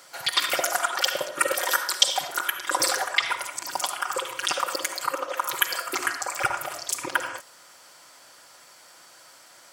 squishy flesh thingy seamless
a seamless, loopable, squishy, fleshy, gross sound
gore, stirring, flesh, loopable, slime, wet, gurgle, squishy, gross, sticky, seamless, loop, squish, squelch